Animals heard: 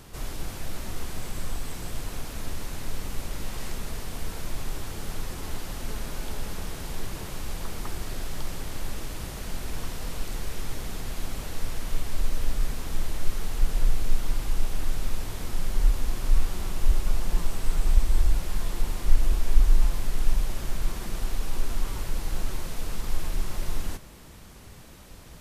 Golden-crowned Kinglet